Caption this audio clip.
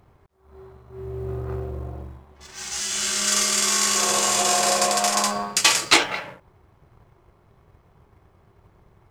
closing-gate
A mysterious, metallic gate sound.
Created from these sounds:
metallic, open, gate